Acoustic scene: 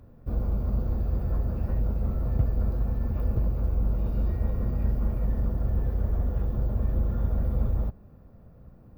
bus